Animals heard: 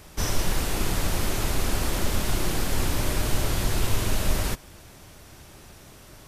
Black-throated Green Warbler